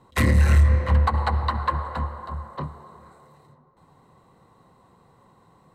Robotic - Evil Laugh!
Recreation of a sound effect from King Crimson's "The Deception of the Thrush". Bass synth, distortion, vocoder, reverb.